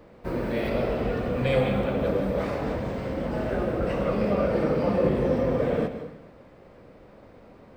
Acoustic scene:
crowded indoor